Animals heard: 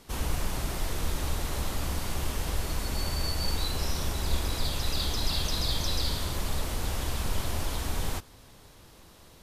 Black-throated Green Warbler, Ovenbird